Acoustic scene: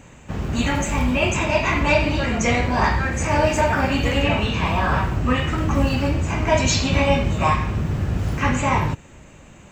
subway